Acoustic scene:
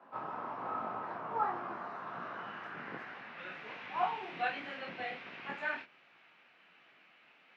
residential area